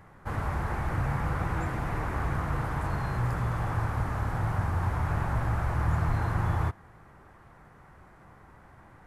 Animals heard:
Black-capped Chickadee